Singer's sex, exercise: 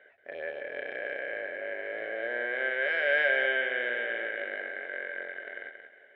male, scales